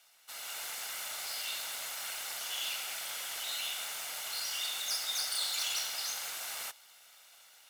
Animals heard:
Hermit Thrush, Indigo Bunting, Red-eyed Vireo